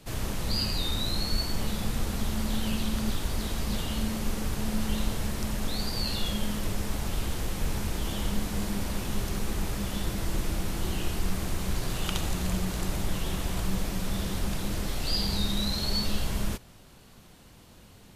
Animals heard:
Eastern Wood pewee, Ovenbird, Red-eyed Vireo